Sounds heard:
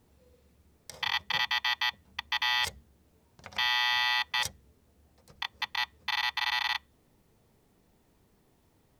alarm